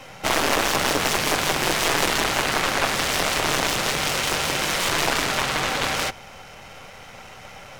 A sound like a teleport-beam in startrek
Very futuristic
ufo, tractorbeam, scifi, beamme, outerspace, up